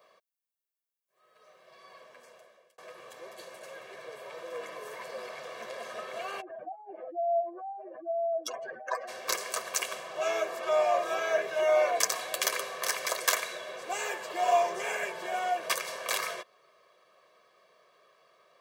WALLA Ballpark Let's Go Rangers
This was recorded at the Rangers Ballpark in Arlington on the ZOOM H2. Crowd chanting, "Let's Go Rangers!"
crowd, sports